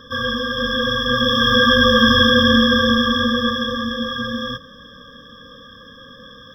Synthetic ambiance reminiscent of planetary weirdness sounds from Star Trek, though it is not intended to emulate those. I can imagine this being used as just one component (drone) of any other-worldly situation. Just add the sonic sprinkles of your choice. All components of this sample were created mathematically in Cool Edit Pro.